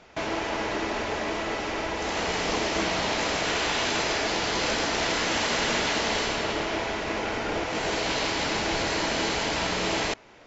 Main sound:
fan